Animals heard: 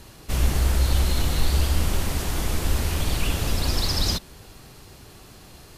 Black-throated Blue Warbler, Chestnut-sided Warbler, Red-eyed Vireo